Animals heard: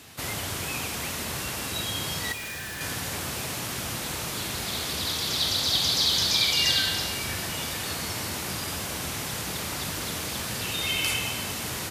Hermit Thrush, Ovenbird, Rose-breasted Grosbeak, Wood Thrush